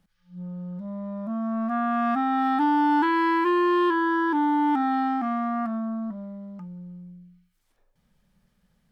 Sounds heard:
wind instrument and woodwind instrument, musical instrument, music